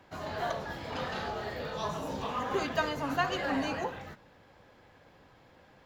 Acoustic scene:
crowded indoor